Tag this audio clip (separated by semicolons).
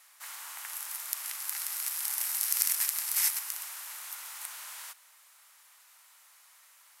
cigarette; lighter; smoking; tobacco